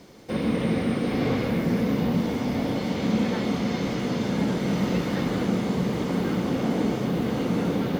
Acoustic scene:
subway